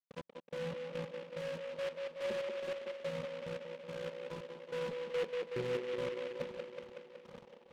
Dreaming of a night
Ambient (slow ping-pong) flageolets scenic music in blue.
ambient, dark-blue, flageolets, scenic-music